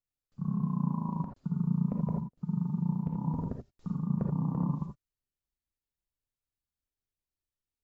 I created the raw of the sound simply by doing the best I could do was with my mouth. Then I used DSP, in NERO Sound Pad, mainlt joddling with amplification, speed, EQ and bandpass filtee.